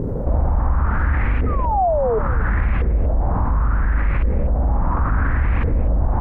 jardin turia medianoche junio 4 00h30 binaural
Soundscape recording made from the center of the Turia Garden in Valencia after midnight. The traffic flows around the garden and there is a constant change with the moving sounds of cars, motorbikes, some sirens, trucks.
Recorded with head-worn binaural Soundman OKM microphones.
park, binaural, urban, city, midnight, city-park, turia-garden, soundscape, traffic